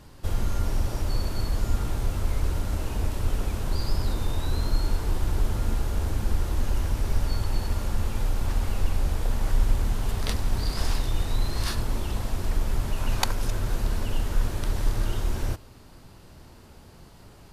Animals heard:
Black-throated Green Warbler, Red-eyed Vireo